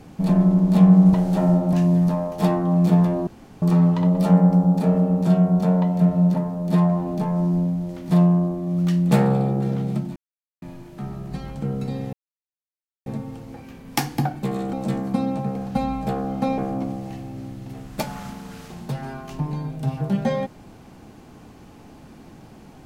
Young Moroccan musician tuning her ud before rehearsal (French Institute, Fez).
Zoom H2
16 bit / 44.100 kHz (stereo)
Fez, Morocco - february 2010